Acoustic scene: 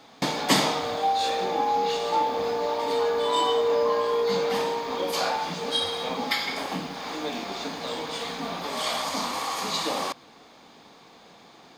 cafe